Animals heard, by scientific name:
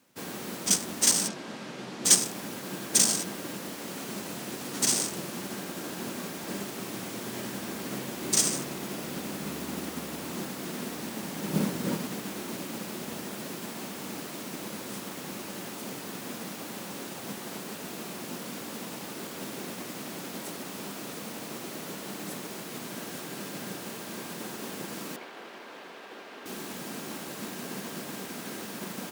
Chorthippus mollis